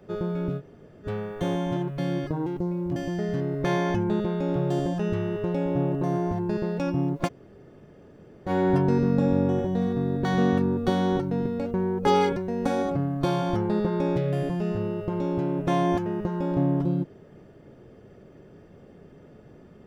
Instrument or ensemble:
acoustic guitar